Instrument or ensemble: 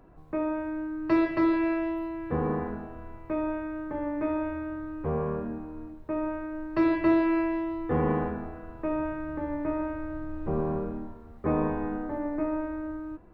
solo piano